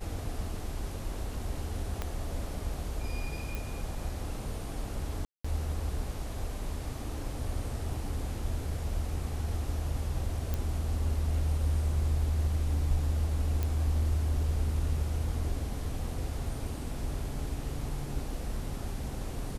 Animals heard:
Blue Jay